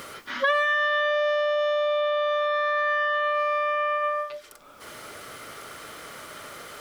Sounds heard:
wind instrument and woodwind instrument, musical instrument, music